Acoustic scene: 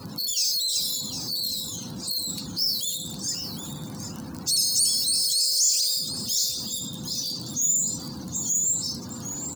park